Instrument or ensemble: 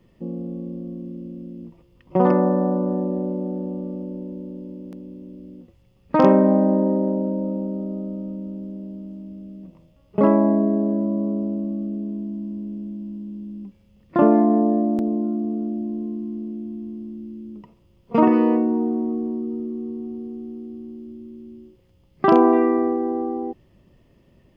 electric guitar